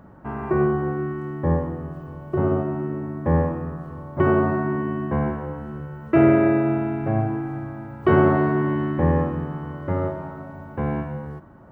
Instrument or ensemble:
solo piano